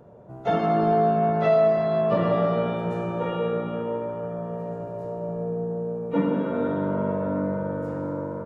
A piano improvisation